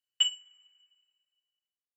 This is part of a multisampled pack.
The chimes were synthesised then sampled over 2 octaves at semitone intervals.
chime, metallic, one-shot, short, synthesised